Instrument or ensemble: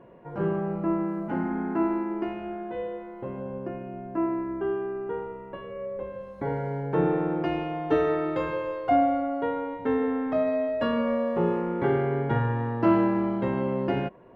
solo piano